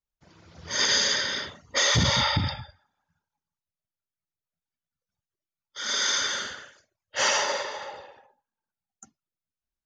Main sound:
sigh